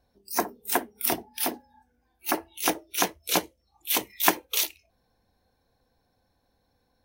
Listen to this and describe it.
Cắt Hành Lá
Sound cut onion leaf use knife. Record use Sharp smart phone AndiodOne. 2020.01.29 09:30.
onion, knife